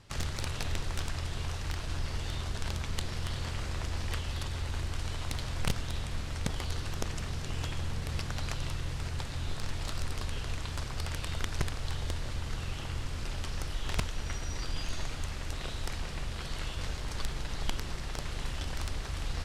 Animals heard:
Black-throated Green Warbler, Red-eyed Vireo